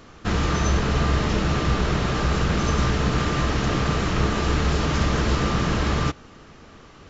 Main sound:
fan